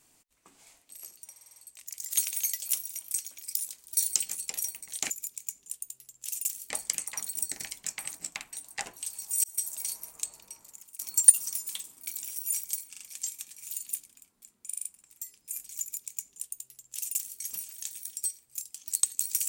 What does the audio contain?
A bunch of key shaking, moving to find the good key, trying to put the key on the lock and finaly, it's work
a, door, key, keys, open, ring, shaking, trying